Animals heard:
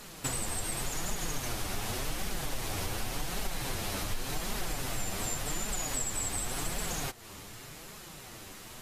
Golden-crowned Kinglet, Mountain Chickadee